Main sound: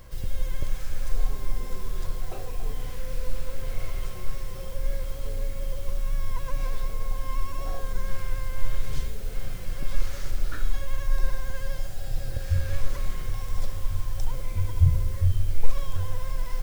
mosquito